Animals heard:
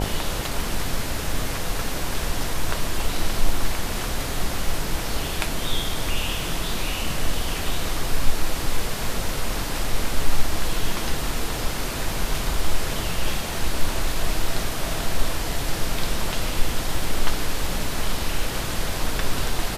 Ovenbird, Red-eyed Vireo, Scarlet Tanager